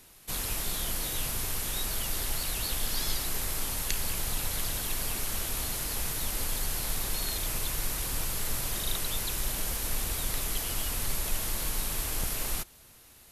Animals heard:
Eurasian Skylark, Hawaii Amakihi